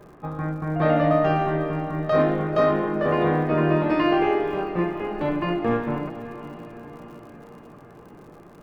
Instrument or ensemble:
solo piano